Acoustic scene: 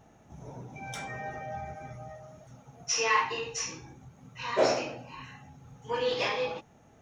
elevator